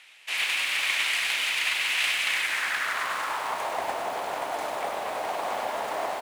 hail in turin
Hail from my balcony in Turin (Italy)
hailstorm, torino, hail